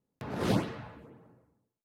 RAYO LASER
disparo, rayo, laser